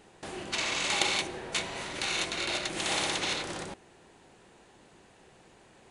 Metro station Barceloneta in Barcelona. The entrance gates at the metro stations in Barcelona. The typical sounds of automated ticket machines. Recorded with a MD recorder and a Electret Condenser Microphone with a Directive angle of 120°.